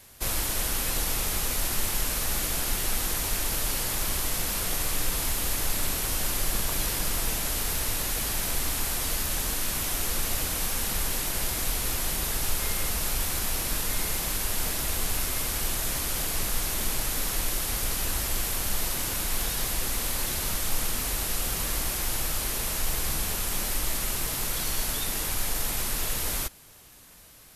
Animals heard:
Hawaii Amakihi